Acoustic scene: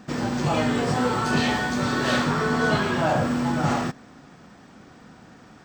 cafe